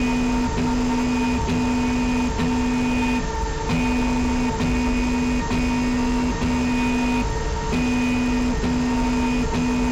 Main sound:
slide rail